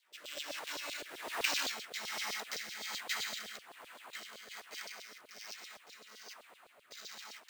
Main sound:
slide rail